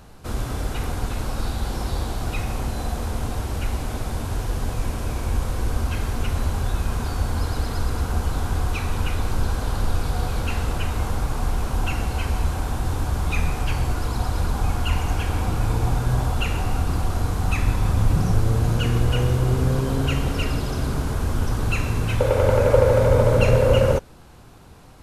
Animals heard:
Red-bellied Woodpecker